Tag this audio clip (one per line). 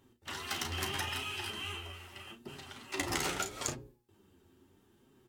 cassette
eject
recorder
tape
video
videocassette
videorecorder